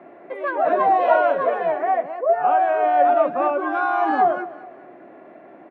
Interior vocal (French) ambiences: crowd cheering at a sporting event
crowd, vocal-ambiences, sports, interior, localization-assets